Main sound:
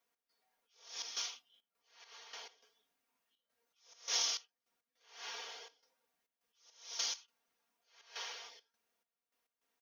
sigh